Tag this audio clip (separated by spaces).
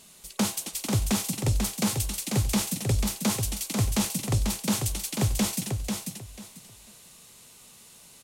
bass break breakbeat dnb drum spyre